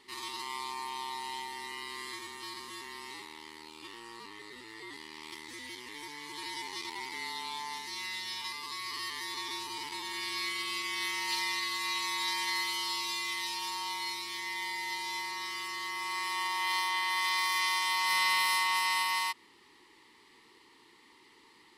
An Guitar From Grassy Swamp
hi
Antarctica, Guitar